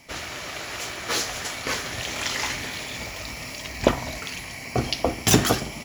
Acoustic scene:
kitchen